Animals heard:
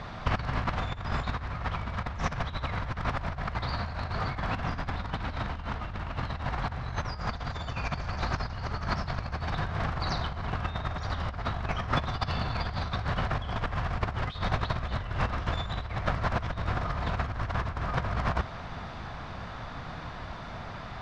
Gray Catbird, Red-winged Blackbird, Swamp Sparrow